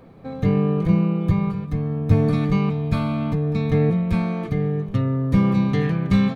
This is easey acoustic composition, like minor country music. Temp = 150 btm. Key in "D".
acoustic, chords, clean, country, guitar, Open, open-chords